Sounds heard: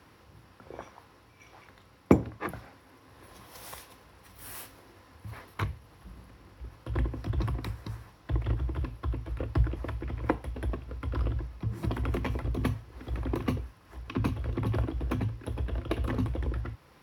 cutlery dishes, keyboard typing